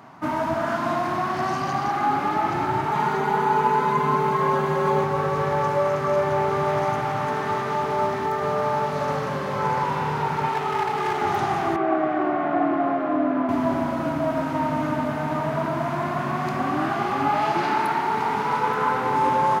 Alarm horn attention bombardier aircraft nuclear ww2 raid siren
Recording of civil air-raid defense signal siren during test run. Recorder DR100 mk3.
air, air-raid, airhorn, alarm, civil, defense, disaster, emergency, federal, horn, hurricane, nuclear, raid, signal, siren, test, tornado, tsunami, warning, ww2